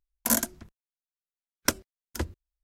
RFX Handbreak Up and Down
Sound recorded of a handbrake, Up and down.
Mic Production